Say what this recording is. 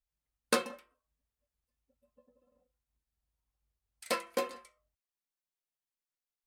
Throwing something into a bin,OWI
Throwing something away into a bin
bin, garbage, bottle, throw, rubbish, container, trash